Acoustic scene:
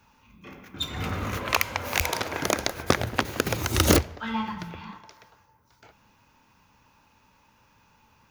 elevator